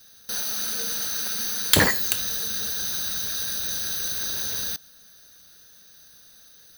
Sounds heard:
fire